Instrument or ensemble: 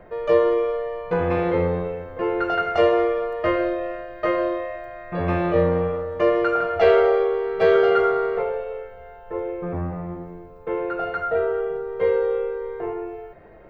solo piano